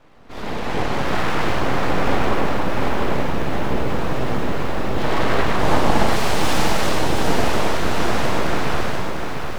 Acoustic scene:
cafe